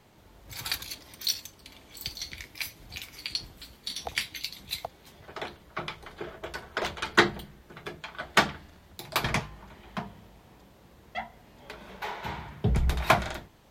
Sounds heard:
door open close, footsteps, keychain